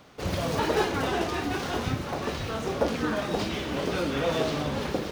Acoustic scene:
subway station